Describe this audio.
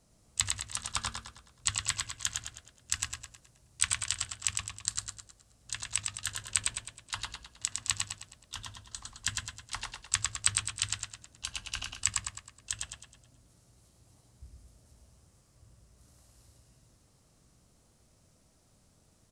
Mechanical Keyboard Typing Cherry Blue Switches
This is pressing keys on my HyperX FPS keyboard with cherry blue mechanical switches. Recorded with a lapel microphone and a phone.